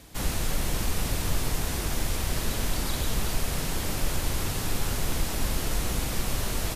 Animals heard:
Common Yellowthroat